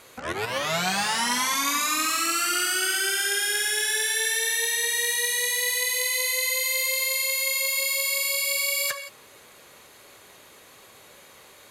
Alien Engine 6
A collection of Science Fiction sounds that reflect Alien spacecraft and strange engine noises. The majority of these noises have a rise and fall to them as if taking off and landing. I hope you like these as much as I enjoyed experimenting with them.
Space, Alien, UFO, Mechanical, Noise, Futuristic, Futuristic-Machines, Spacecraft, Landing, Sci-fi, Take-off, Electronic